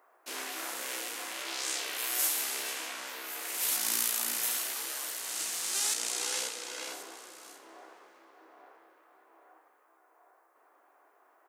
sfx3 Model Pro+Mini C-4
1) VSTi Elektrostudio Model Pro + reverb + flanger + delay + equalizer + exciter
2) VSTi Elektrostudio Model Mini + delay + flanger
effect, Elektrostudio, Mini, Model, Pro, sfx, vsti